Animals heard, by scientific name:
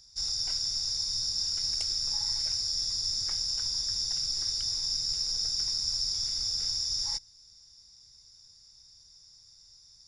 Boana albopunctata